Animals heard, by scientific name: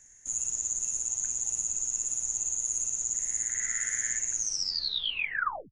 Leptodactylus podicipinus, Pithecopus azureus